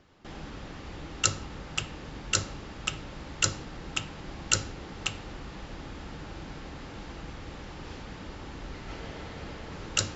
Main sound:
valve